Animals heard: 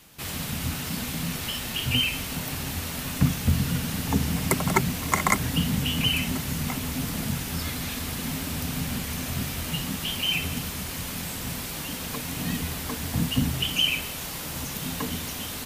Common Bulbul